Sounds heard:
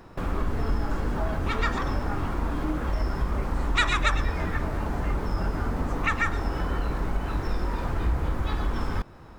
gull and seagull, bird, wild animals, animal